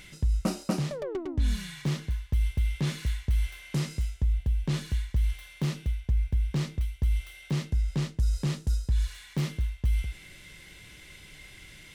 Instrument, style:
drum kit, rock